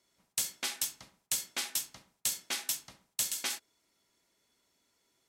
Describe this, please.
odd time beat 120bpm-04
odd time beat 120bpm